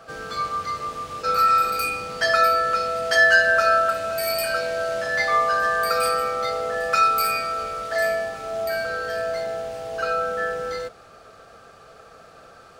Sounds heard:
wind chime, chime, bell